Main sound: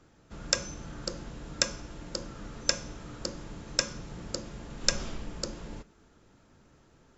valve